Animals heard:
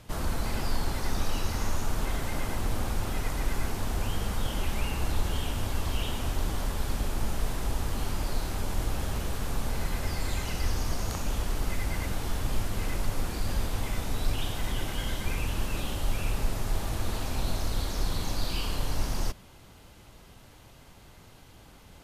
American Robin, Black-throated Blue Warbler, Eastern Wood pewee, Ovenbird, Red-eyed Vireo, White-breasted Nuthatch